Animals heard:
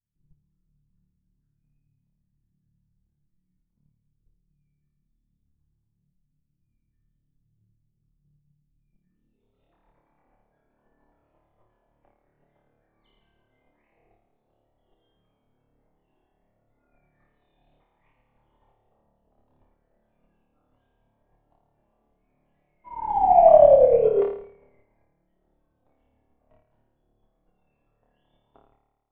Apapane, Hawaii Amakihi, Iiwi, Northern Cardinal, Omao